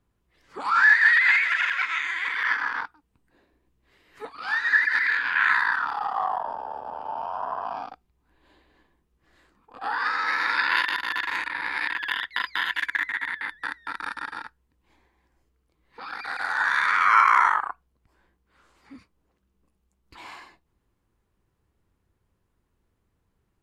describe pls
Various snarls, screeches howls, growls, ect.
animal, beast, creature, creepy, growl, horror, monster, roar, scary, snarl, terror